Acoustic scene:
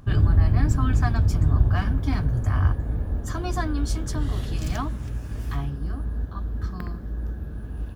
car